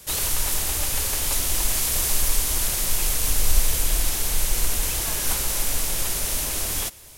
Wind in the bamboo grove